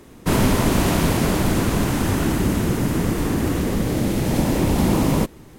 ocean meco
The Ocean in beach of MECO
loud, ocean